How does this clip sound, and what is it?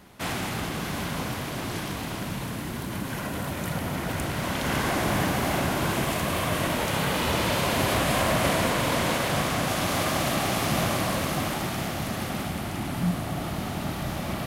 Indian Ocean - Waves
Recorded at Kenya, Mombasa, Shanzu Beach on a windy day in July 2012. Sound of waves in a medium strength breeze and occasional bird voices. XY stereo recording with mics placed 10 meters from the water.
seaside, wind, beach, rumble, wave, breeze, field-recording, waves, water, coast, ocean, shore, sea